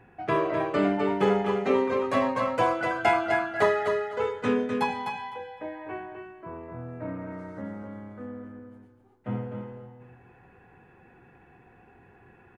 Practice Files from one day of Piano Practice (140502)
Piano, Practice, Logging